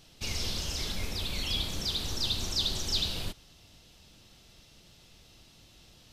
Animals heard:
Ovenbird, Red-eyed Vireo, Rose-breasted Grosbeak